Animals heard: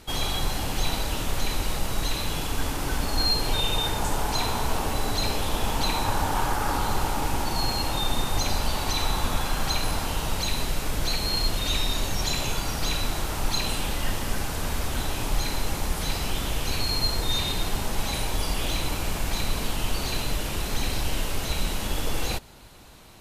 American Robin, Black-capped Chickadee, Brown Creeper